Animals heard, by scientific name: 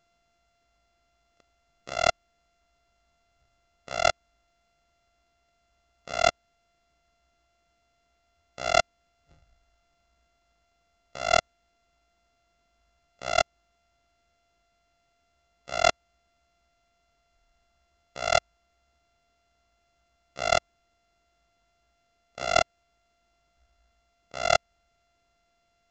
Melanogryllus desertus